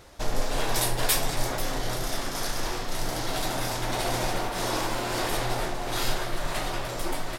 MrM GarageDoorClose
Garage Door closing, electric motor, single garage. Edited with Audacity. Recorded on shock-mounted Zoom H1 mic, record level 62, autogain OFF, Gain low. Record location, inside a car in a single garage (great sound room).
door, electric, foley, zoom